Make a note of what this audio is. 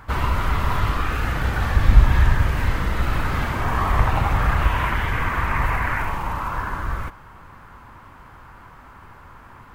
BMW 114i E87 Exterior Stop Reverse Acceleration Mono
This ambient sound effect was recorded with high quality sound equipment and comes from a sound library called BMW 114i E87 which is pack of 47 high quality audio files with a total length of 125 minutes. In this library you'll find various engine sounds recorded onboard and from exterior perspectives, along with foley and other sound effects.
114i, acceleration, bmw, car, drive, driving, engine, exterior, fast, motor, race, racing, reverse, slow, stop, tyre, tyres, vehicle